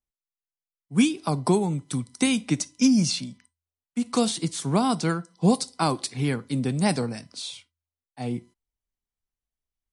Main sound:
speech